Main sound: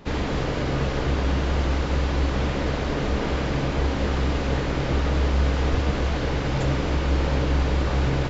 fan